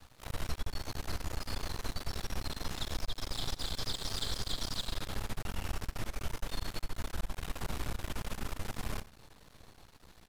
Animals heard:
Black-throated Green Warbler, Ovenbird, Winter Wren